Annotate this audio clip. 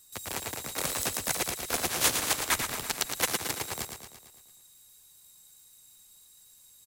Ambience Spooky Electric Loop 01
An electric ambience sound to be used in sci-fi games, or similar futuristic sounding games. Useful for establishing a mystical spooky background atmosphere for building up suspense while the main character is exploring dangerous territory.
ambience, ambient, atmosphere, cinematic, dark, drone, electric, electronic, futuristic, game, gamedev, gamedeveloping, games, gaming, horror, indiedev, indiegamedev, loop, sci-fi, sfx, soundscape, spooky, video-game, videogames